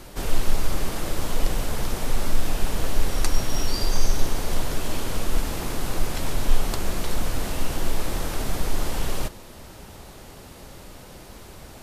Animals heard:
Black-throated Green Warbler